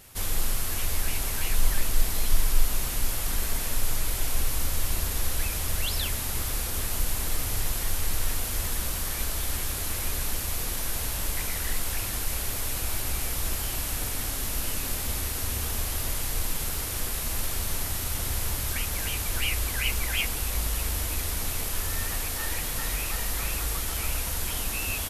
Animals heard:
Erckel's Francolin, Eurasian Skylark, Hawaii Elepaio